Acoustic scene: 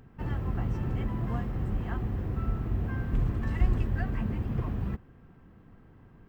car